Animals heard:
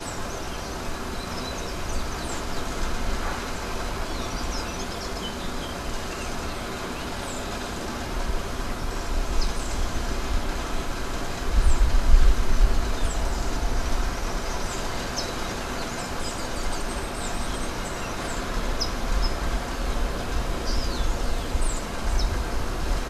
unidentified bird